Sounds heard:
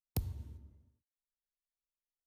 thump and thud